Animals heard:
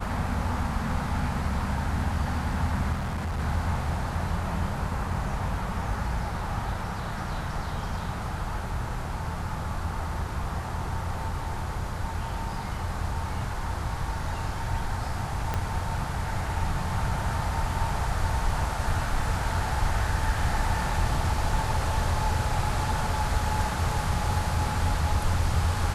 Ovenbird